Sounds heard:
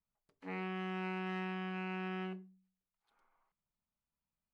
wind instrument and woodwind instrument, musical instrument, music